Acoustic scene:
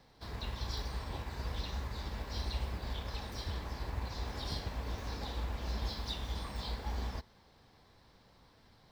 park